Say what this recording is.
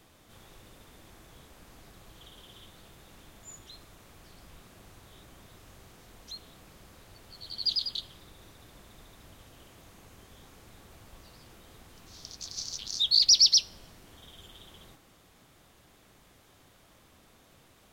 mystery bird no.2
Recorded early in the morning in July 2010 in the Harz Mountains / Germany. FEL preamp, WL-183 microphones from Shure into an LS-10 recorder from Olympus.
phoenicurus-ochruros, field-recording, redstart, harz, black-redstart, birdsong